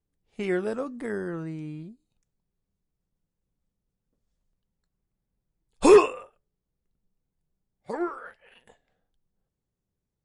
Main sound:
speech